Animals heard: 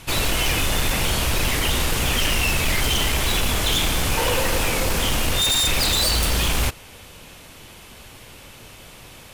American Robin, Hermit Thrush